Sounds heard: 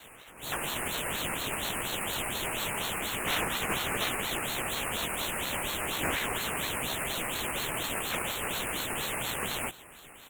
running water